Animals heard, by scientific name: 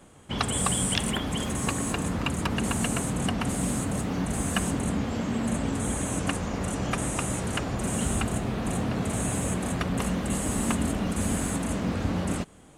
Atrapsalta corticina